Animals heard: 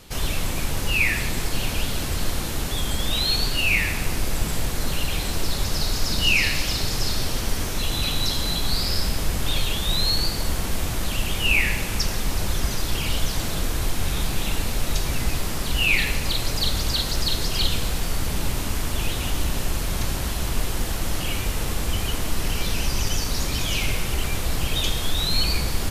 American Robin, Black-throated Blue Warbler, Chestnut-sided Warbler, Eastern Wood pewee, Ovenbird, Red-eyed Vireo, Veery